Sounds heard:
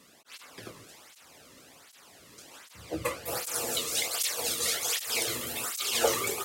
running water